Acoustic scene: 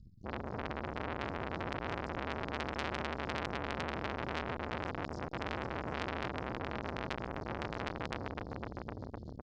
subway